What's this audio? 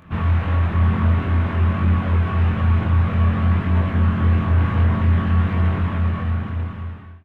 Unidentified signal (any radio operator in the room?)
unidentified, electronic, dxing, shortwave, radio, static, noise